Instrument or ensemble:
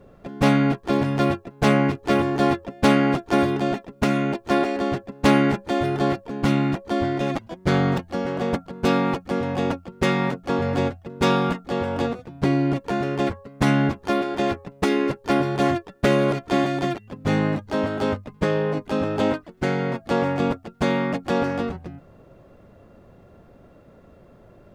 acoustic guitar